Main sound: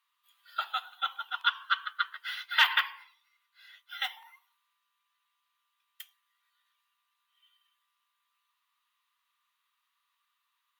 laughter